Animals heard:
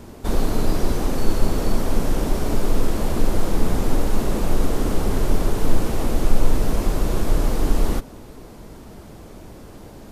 Black-throated Green Warbler, Winter Wren